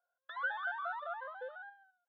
Life Lost Game Over
Electronic descending tones, could be used for a game over or lost a life for a game, or perhaps for a digital signal for another kind of event in a game?
bleep, die, electronic, game, life, lost, over